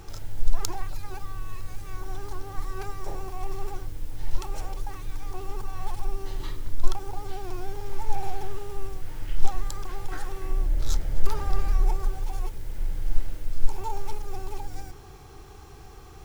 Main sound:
mosquito